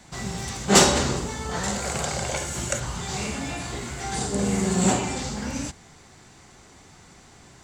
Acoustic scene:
restaurant